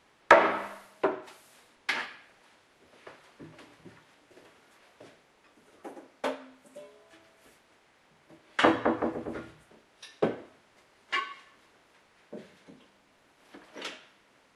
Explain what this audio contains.
Kitchen Ambiance - Making Breakfast
Morning kitchen routine - sweeping floor, making tea, a sleepy yawn, cracking eggs etc etc. Enjoy! Recorded with CanonLegria camcorder.
ambiance, breakfast, CanonLegria, floor, kitchen, pouring, sounds, sweeping, water